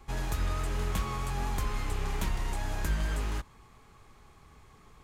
Free Weird Dark Spooky Music
loop, techno, atmosphere, ambient, haunted, loud, loops, spooky, club, rave, dark, trance, house, dance, sound, electronic, electro, music